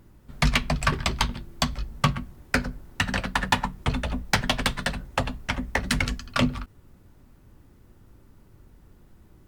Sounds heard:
typing, domestic sounds and home sounds